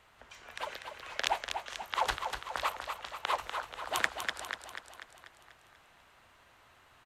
A brief whipping sound. Good for branches or rope swinging.
whip, whipping